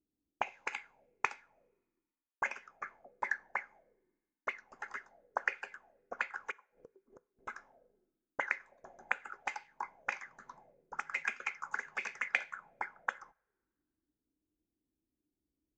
Just recorded with my M-Audio Microtrack a friend typing a mail with its MacBook Pro via Skype.
laptop, send, sent, apple, typing, mail, keyboard